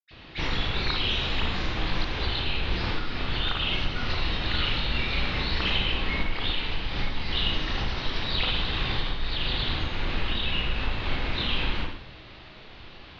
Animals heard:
American Crow, Black-capped Chickadee, Indigo Bunting, Ovenbird, Red-eyed Vireo, Rose-breasted Grosbeak